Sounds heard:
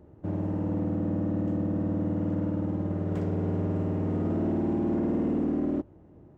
footsteps